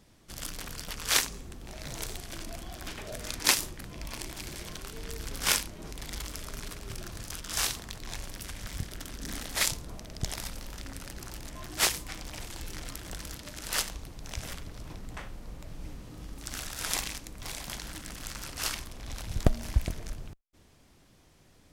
Pas sur feuilles mortes
Sound of steps on dead leaves recreated with a plastic bag.
dead-leaves, steps, walking